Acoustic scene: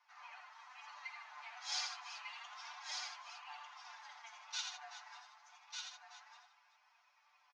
car